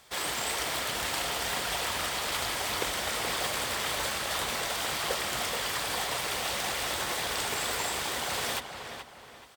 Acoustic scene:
park